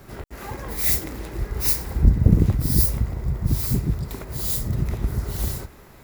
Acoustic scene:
residential area